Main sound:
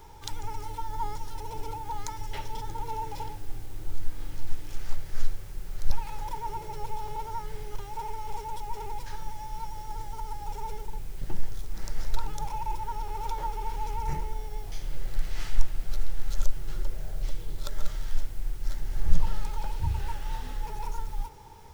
mosquito